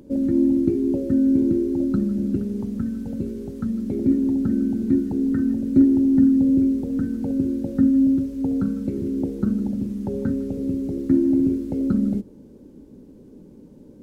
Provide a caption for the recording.
I want honor the Red Cross with this simple arrangement. Played on a modified kalimba. No 'SoundShop'.